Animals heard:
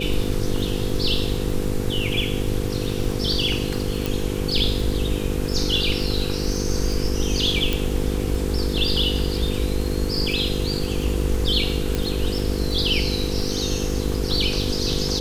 Black-throated Blue Warbler, Black-throated Green Warbler, Eastern Wood pewee, Ovenbird, Red-eyed Vireo